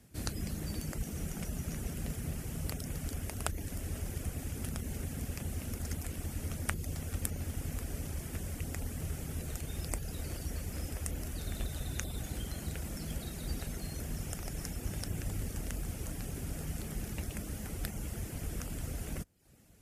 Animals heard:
Winter Wren